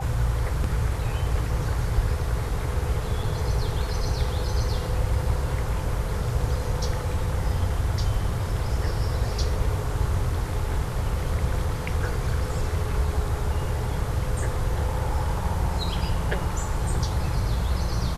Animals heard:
Common Yellowthroat, Gray Catbird, unidentified bird